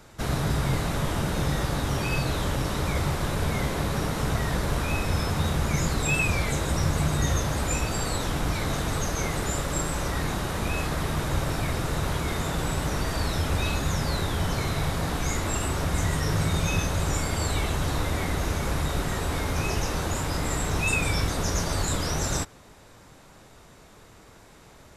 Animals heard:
Golden-faced Tyrannulet, Steely-vented Hummingbird, Yellow-backed Oriole